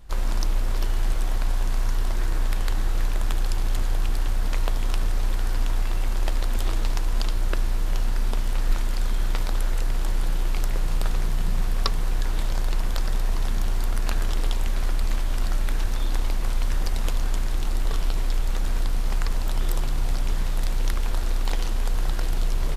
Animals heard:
Blue-headed Vireo